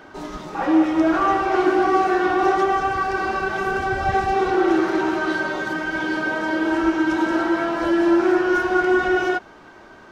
Israel sanctum sepulchrum adhan
Azan (Muslim call to prayer) is heard in the square in front of the Holy Sepulcher in the Old City of Jerusalem.
Recorded: 17-06-2013.
Format: Mono.
Device: Galaxy Nexus
Posted with permission
Denis-Nelubin, Holy-Sepulcher, muslim, Israel, azan, Jerusalem